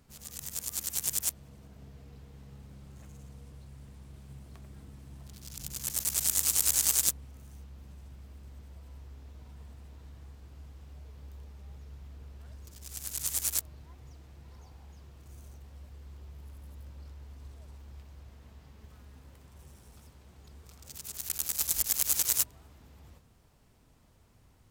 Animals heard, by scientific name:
Pseudochorthippus parallelus